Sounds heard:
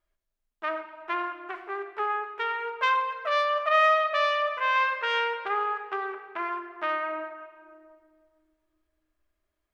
trumpet, brass instrument, musical instrument, music